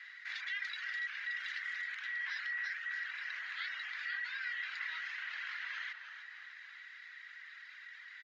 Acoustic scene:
residential area